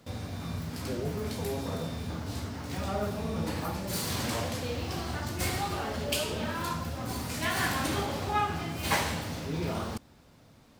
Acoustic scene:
cafe